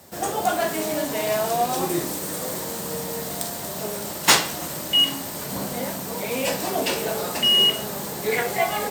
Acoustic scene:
restaurant